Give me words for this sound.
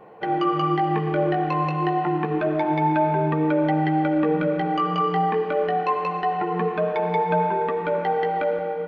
Trap rap hiphop vibe loop
loop, hop, hiphop, hip, trap, bpm, beat, arpeggiated